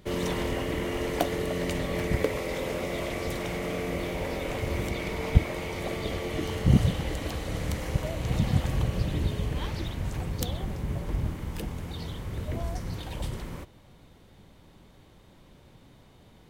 Boat Passing By The Dock
I was standing on the dock of our marina and recorded this small boat passing by. Recorded with my Sony stereo recorder.
Boat, Passing, Stereo